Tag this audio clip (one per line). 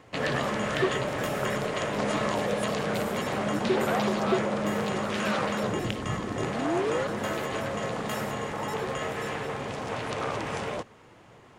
ambient
avantgarde
clicks
cuts
lo-fi
noise
processed